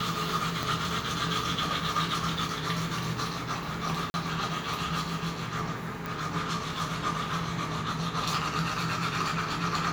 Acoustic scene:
restroom